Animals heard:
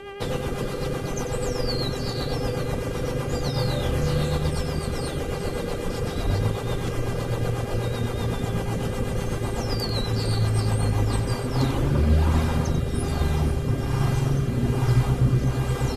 Rufous-collared Sparrow